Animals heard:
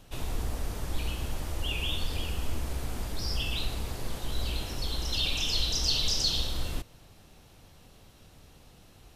Ovenbird, Red-eyed Vireo